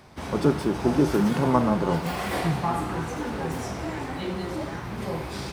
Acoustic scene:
restaurant